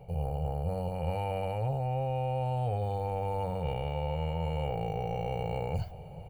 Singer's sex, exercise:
male, arpeggios